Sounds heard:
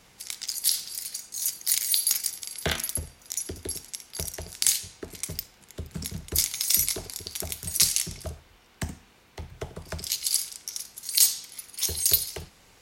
keyboard typing, keychain